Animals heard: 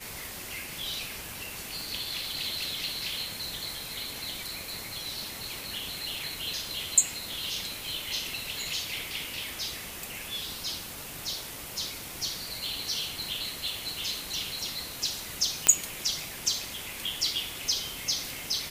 Gray Apalis, Northern Double-collared Sunbird